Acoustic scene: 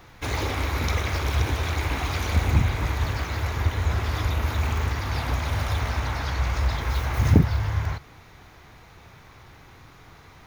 park